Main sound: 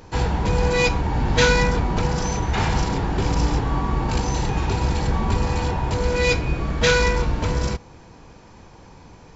slide rail